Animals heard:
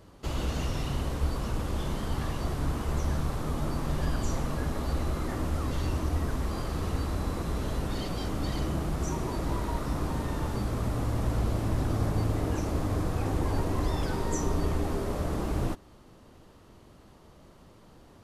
Crimson-fronted Parakeet